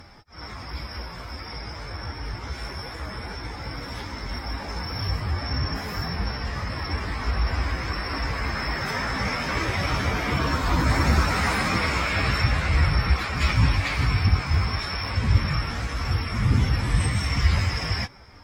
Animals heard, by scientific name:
Truljalia hibinonis